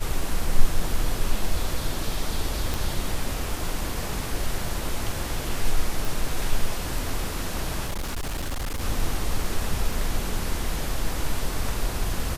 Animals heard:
Ovenbird